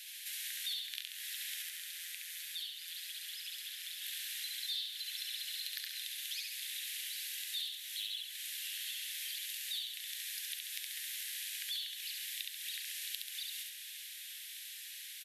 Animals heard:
Eurasian Skylark, Hawaii Amakihi, House Finch